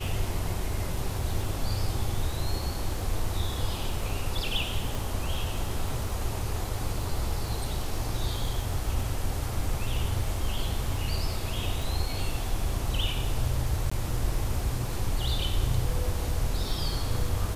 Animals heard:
Eastern Wood pewee, Red-eyed Vireo, Scarlet Tanager